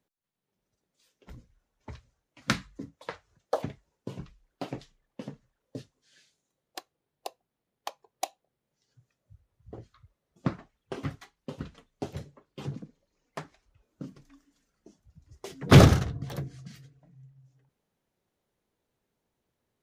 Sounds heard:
footsteps, light switch, window open close